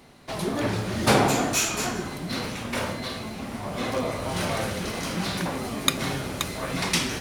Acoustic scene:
restaurant